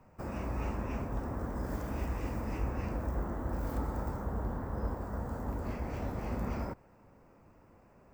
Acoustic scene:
park